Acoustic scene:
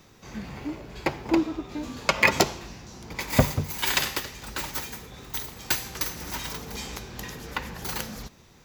restaurant